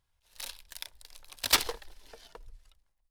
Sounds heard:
crack, wood